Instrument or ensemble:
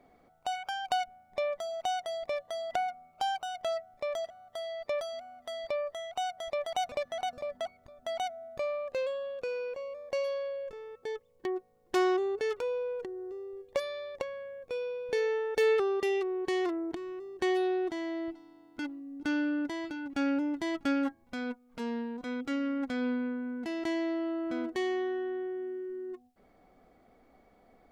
acoustic guitar